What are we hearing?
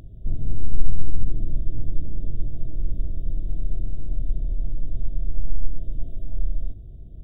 Check out candyapple's a.k.a. Ladybug's game " To: You " HERE!!
For best experience, make sure you:
* Don't look at the sound waves (the sound display) at all!
* Is in a pitch-black, closed room.
* For ultra feeling, turn up the volume to 100% and set the bass to maximum if you have good speakers! Otherwise put on headphones with volume 100% (which should be high but normal gaming volume).
* Immerse yourself.
Space Atmosphere 01 Remastered
This sound can for example be used in action role-playing open world games, for example if the player is wandering in a wasteland at night - you name it!
If you enjoyed the sound, please STAR, COMMENT, SPREAD THE WORD!🗣 It really helps!
More content Otw!
space, atmosphere, ambiance, mystery, movie, mysterious, universe, creepy, ambient, cosmos, ambience, game